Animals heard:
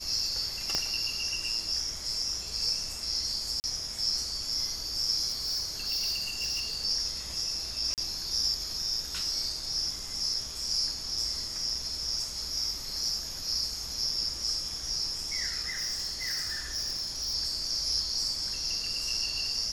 Amazonian Motmot, Buff-throated Woodcreeper, Hauxwell's Thrush